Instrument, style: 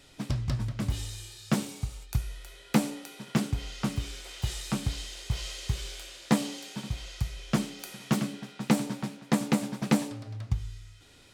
drum kit, rock